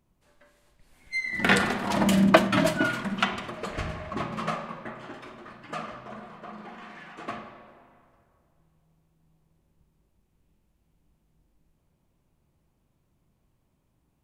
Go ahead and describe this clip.
Sound of chute using on 8 floor.
Recorded: 2013-11-19
XY-stereo.
Recorder: Tascam DR-40
chute, city, rumble